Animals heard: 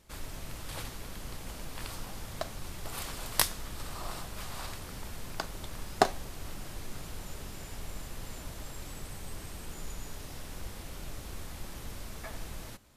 Golden-crowned Kinglet